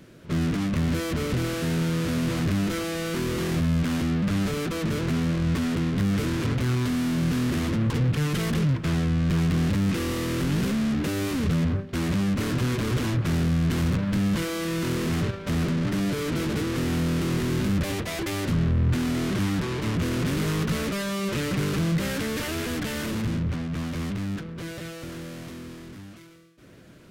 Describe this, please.
20070128.bronca.rif
electric guitar with lots of distorsion. Not my favourite sound but hey.